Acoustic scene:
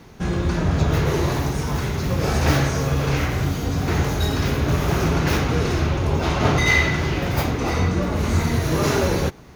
restaurant